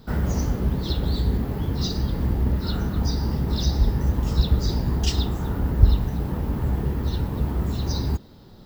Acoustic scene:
residential area